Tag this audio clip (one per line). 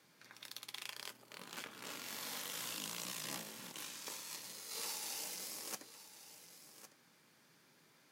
noise
remove
seal
weird
keyboard
sticker
tape
unbox
factory
peal